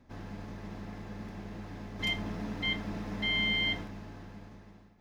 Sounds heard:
microwave oven, domestic sounds and home sounds